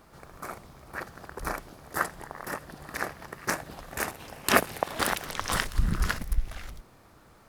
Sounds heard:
walk and footsteps